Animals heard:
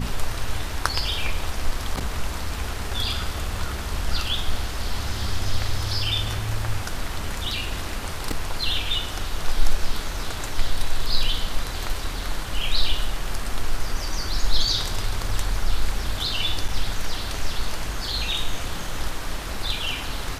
Black-and-white Warbler, Chestnut-sided Warbler, Ovenbird, Red-eyed Vireo